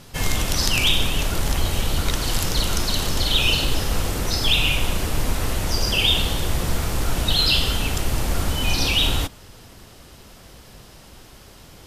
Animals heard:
Ovenbird, Red-eyed Vireo, Wood Thrush